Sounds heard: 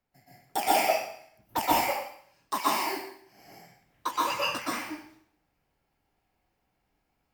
cough, respiratory sounds